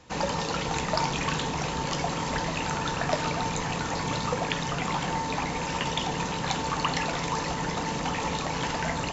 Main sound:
pump